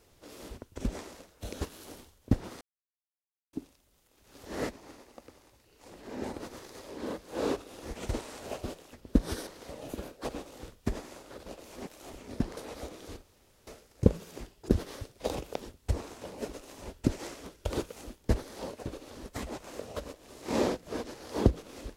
Footsteps Cowboy Boots Damp Sand Created
Created footstep foley of cowboy boots walking in damp sand.
foley, footsteps, fx, sfx, sound, sounddesign, soundeffects, soundfx, studio